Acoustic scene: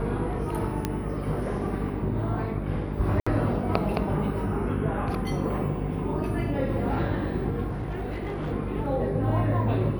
cafe